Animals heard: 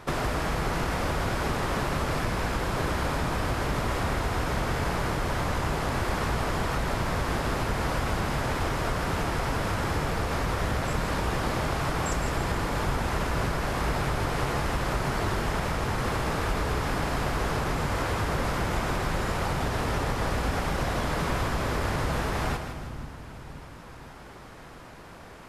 unidentified bird